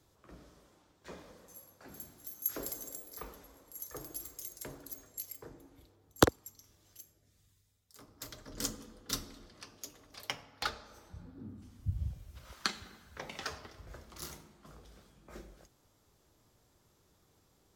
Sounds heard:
door open close, footsteps, keychain